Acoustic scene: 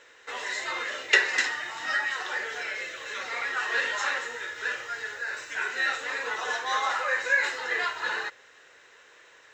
crowded indoor